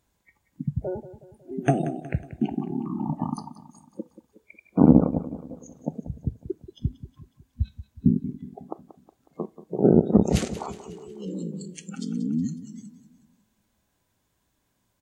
Phone recorded stomach noises, cleaned up using audacity. Loopable & has silence between noises, so it should be pretty easy to cut.